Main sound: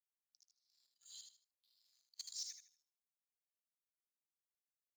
sneeze